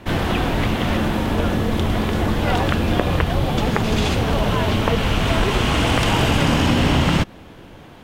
City Noises
This clip is a recording of bustling city sidewalk. The sounds of people talking were recorded on a bus, on a university campus, and in the city of Syracuse. the sounds of cars and trucks passing by were also recorded in the city of Syracuse. The sounds were then piled on top of each other, duplicated, and enter through different speakers to achieve a busier and more bustling atmosphere.
FND112, f13